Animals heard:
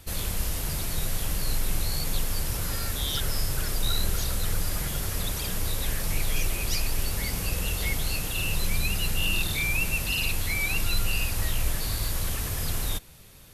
Erckel's Francolin, Eurasian Skylark, Hawaii Amakihi, Red-billed Leiothrix